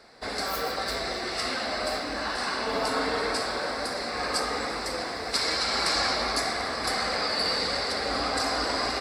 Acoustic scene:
subway station